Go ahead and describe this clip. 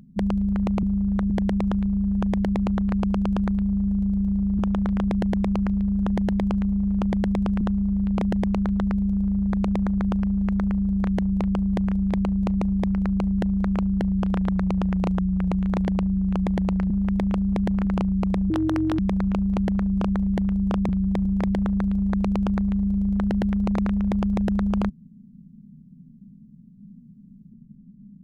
system 100 drones 8
A series of drone sounds created using a Roland System 100 modular synth. Lots of deep roaring bass.
ambience, analog-synthesis, background, bass, bass-drone, deep, drone, low, modular-synth, oscillator, Roland-System-100, synthesizer, vintage-synth